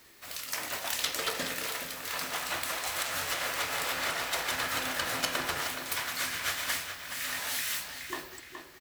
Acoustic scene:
restroom